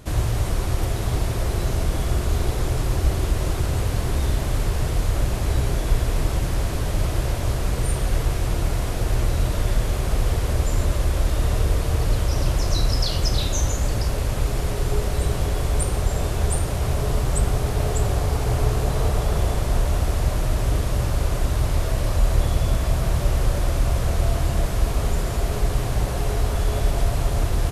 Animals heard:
Black-capped Chickadee, Ovenbird